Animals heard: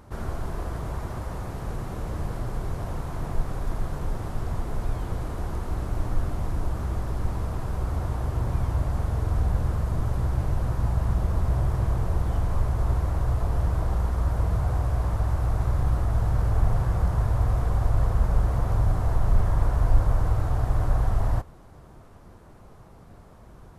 American Crow